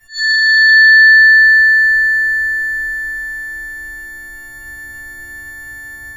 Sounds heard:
bicycle bell, alarm, bicycle, vehicle, bell